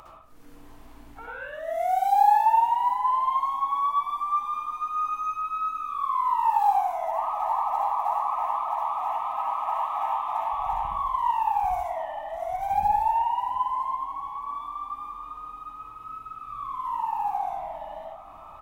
Police siren remix
Police sirens I used for "Last Badge Shining_preview", one of my story-ideas turned audio.
The base file IS manually recorded by me, on a chromebook R13 (yes, I am poor, yes, I am ex-homeless), and I ran it thru several legally free APPS to filter, balance, add flat equalizer, and increase loudness.
I expect all of you to be able of file-conversion.
siren, alarm